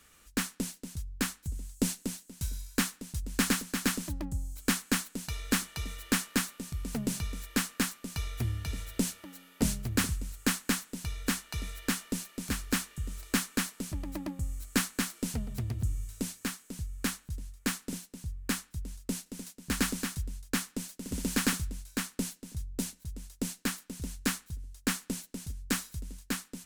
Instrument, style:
drum kit, latin